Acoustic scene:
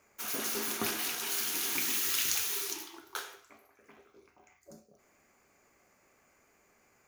restroom